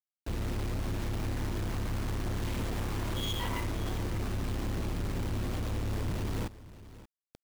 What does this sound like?
Bumpy bus ride from Glasgow city centre to Paisley, Scotland
A bumpy early morning ride from central Glasgow to Paisley (Scotland) on December 4, 2013. Recorded with Zoom H2.
doors, passengers, field-recording, zoom-h2, street, interior, ambience, noise, bus, city, engine, traffic, paisley, people, transportation, modern, glasgow